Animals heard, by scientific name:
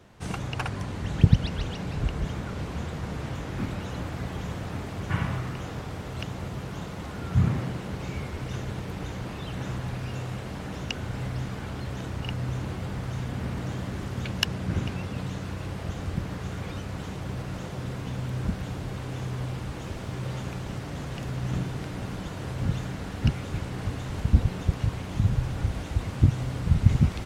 Yoyetta celis